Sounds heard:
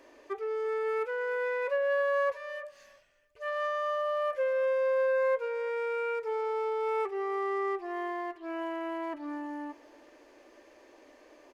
wind instrument and woodwind instrument, musical instrument, music